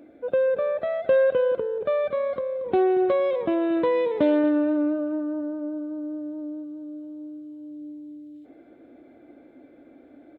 jazz guitar unprocessed fender deluxe amp and dynamic microphone
guitar, jazz